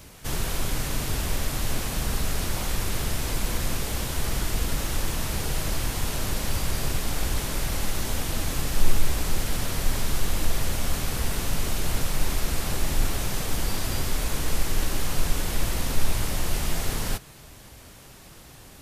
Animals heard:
Black-throated Green Warbler